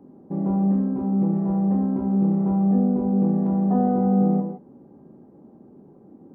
Piano loops 031 octave down long loop 120 bpm
120, 120bpm, bpm, free, loop, music, Piano, reverb, samples, simple, simplesamples